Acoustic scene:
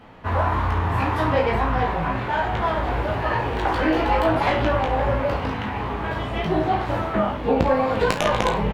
cafe